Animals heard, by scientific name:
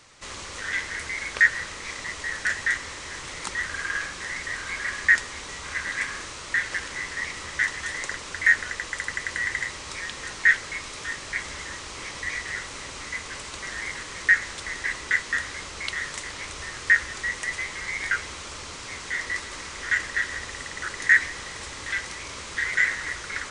Boana bischoffi